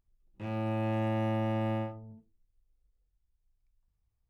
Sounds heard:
bowed string instrument, musical instrument, music